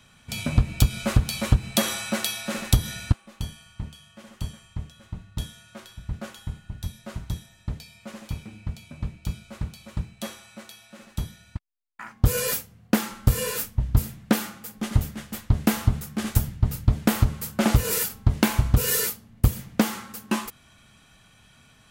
Three quick samples of the Gear One MK1000 on kick (+ a single Audio Technica AT2020 overhead on the rest of the kit). Recorded straight into a Tascam US-1800 in a lousy room with a less-than-optimal 22" Mapex kick drum. Each quick loop / snippet is 1) presented in mono / processed with compression and some EQ (mostly a 6dBish scoop at around 300Hz on the MK1000 and 80hz rolloff on the 2020 with about 5dB less on the MK1000 than the 2020), then 2) presented EXACTLY as recorded / NO processing at all save normalization, MK1000 panned hard left channel, AT2020 panned hard right. The first two samples are the MK1000 in the resonant head cutout, the third is the MK1000 positioned about 4" from the head and just about 2" from dead center of the drum.